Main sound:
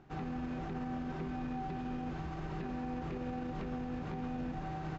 slide rail